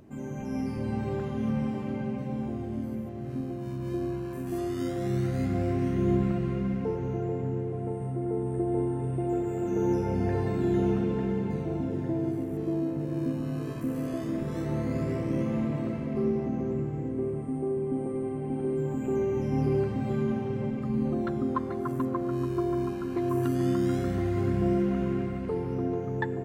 Time Is Running Out track with nice and warm sound. Track features piano and guitar. Space pad. Plugins Omnisphere. Ableton 9, 11 Midi Channels.BPM 103.